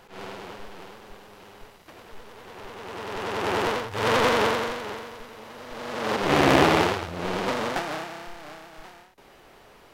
Electromagnetic antenna sound
This is an electromagnetic sound of an UbiCA Lab (UPF) robot antenna. This robot is able to take inventory of a shop without the need of any prior knowledge and with the minimal set of resources.